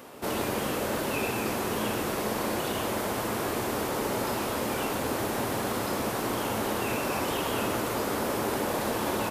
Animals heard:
American Robin, Black-throated Green Warbler, Red-eyed Vireo